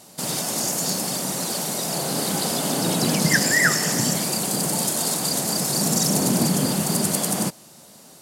20190510.dehesa.day.windy.67
Spring ambiance on open Oak woodland (Spanish 'dehesa', Portuguese 'montado'), with singing birds and crickets, distant sheep bells, and soft murmur of wind on trees. EM172 Matched Stereo Pair (Clippy XLR, by FEL Communications Ltd) into Sound Devices Mixpre-3. Recorded near Menhir da Meada, the largest standing stone in the Iberian Peninsula, near Castelo de Vide, Portugal
dehesa, ambiance, south-spain, spring, wind, birds, forest, nature, insects, field-recording, montado